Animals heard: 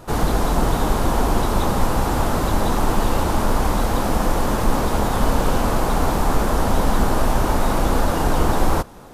Red-eyed Vireo